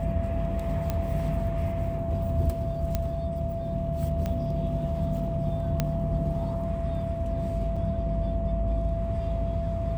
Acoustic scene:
bus